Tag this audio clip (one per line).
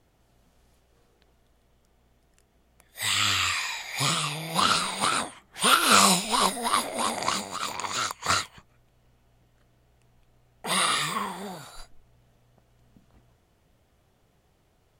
creepy
eerie
freaky
horror
monster
scary
sinister
sounds
spooky
suspense
terror
undead
zombie
zombie-sounds